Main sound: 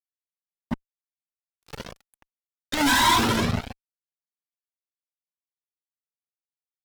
sigh